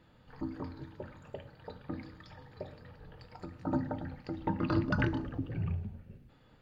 Water draining out of a bathtub with the mic close to the drain. Lots of gurgling sounds and a nice bass sound at the end when the tub empties.